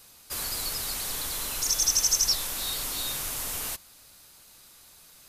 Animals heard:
Mountain Chickadee, Yellow-rumped Warbler